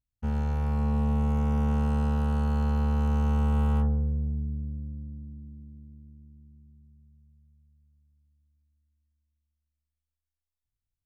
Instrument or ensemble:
contrabass